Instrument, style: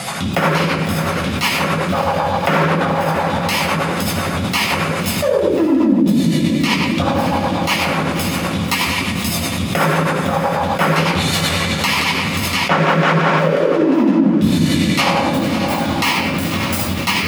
drum kit, rock